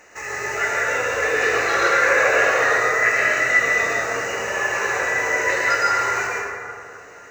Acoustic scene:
restaurant